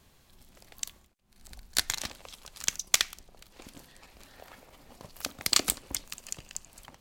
Breaking some bones (rib). Recorded with Zoom H4 + Rode NTG2.